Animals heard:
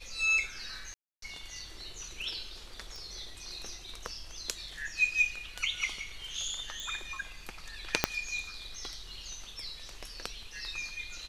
Iiwi